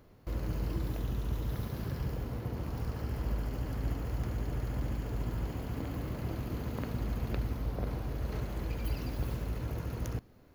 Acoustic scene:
residential area